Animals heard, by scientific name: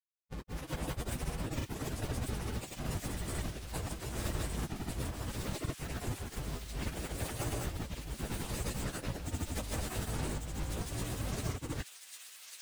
Platypedia minor